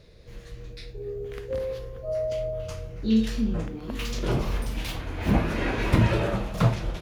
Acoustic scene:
elevator